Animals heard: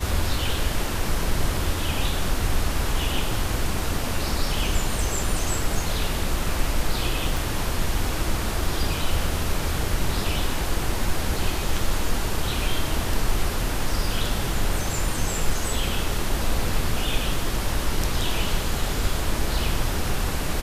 Blackburnian Warbler, Red-eyed Vireo